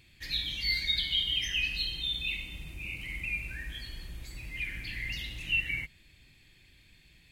It was 5am in the morning when this blackcap song was recorded in May
2006, using once again the Sharp MD-DR 470H minidisk player and the
Soundman OKM II. Somehow blackcaps seem to be heard all the time this spring in Hanover. What a song!
binaural, blackcap, field-recording, song